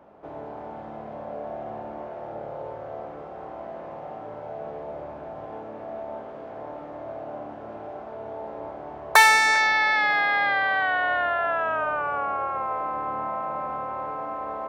GeoShred Drone and Sitar
Playing with the GeoShred app from moForte using the “Sitar+Sympathetic Drones” patch.
drone, GeoShred, sitar